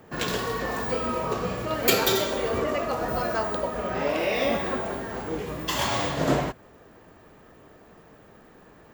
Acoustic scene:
cafe